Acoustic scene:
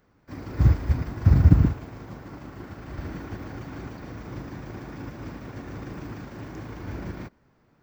residential area